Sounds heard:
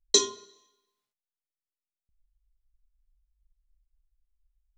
cowbell, bell